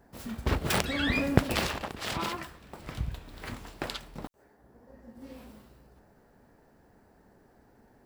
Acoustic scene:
elevator